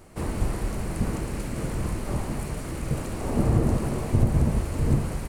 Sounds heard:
thunder, rain, water, thunderstorm